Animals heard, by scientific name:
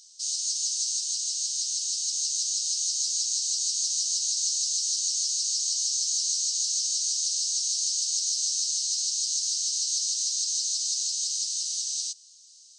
Neotibicen tibicen